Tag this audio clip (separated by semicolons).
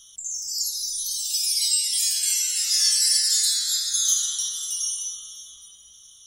chimes; glissando; orchestral; percussion; wind-chimes; windchimes